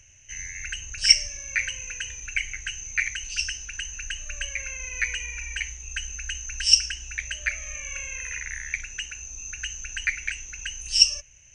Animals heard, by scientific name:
Dendropsophus minutus, Leptodactylus podicipinus, Physalaemus albonotatus, Pithecopus azureus